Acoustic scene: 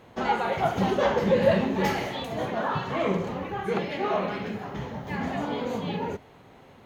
crowded indoor